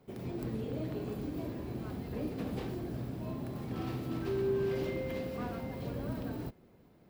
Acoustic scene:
crowded indoor